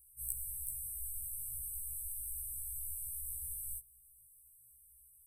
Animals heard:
Red-eyed Vireo